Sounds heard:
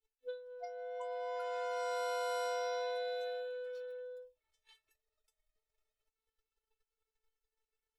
wind instrument and woodwind instrument, musical instrument, music